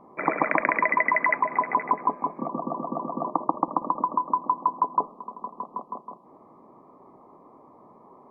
wood bird 2
wood sample set transformation
wood, percussion